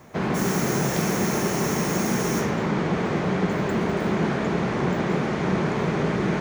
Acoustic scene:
subway station